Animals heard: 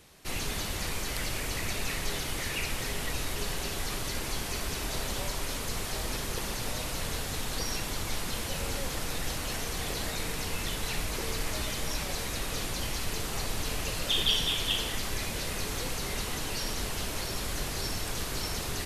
Yellow-whiskered Greenbul